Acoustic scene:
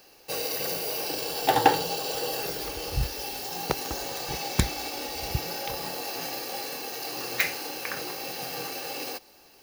restroom